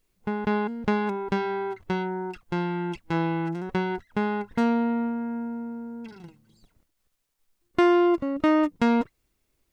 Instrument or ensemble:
acoustic guitar